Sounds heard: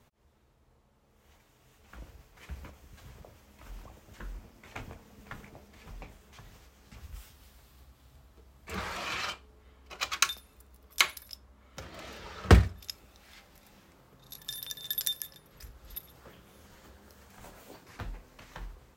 footsteps, keychain, wardrobe drawer open close